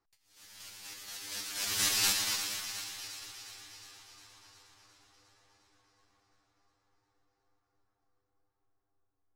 metallic whee effect
Filtered, phased and sliced noise effect. Programmed for a progressive trance production.
electronic, sound-effect, metallic